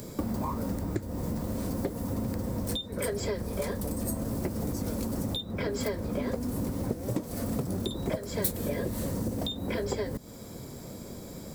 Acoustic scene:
bus